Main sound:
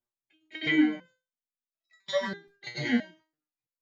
throat clearing